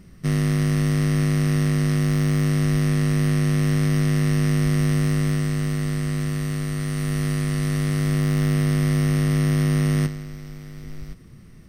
Electric buzz sound, recorded with a Zoom H1.
buzz, Electric, noise, hum, electronic, interference